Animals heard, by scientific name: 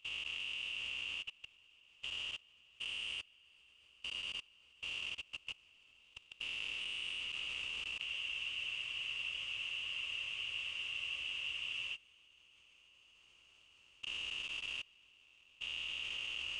Sphaenorhynchus surdus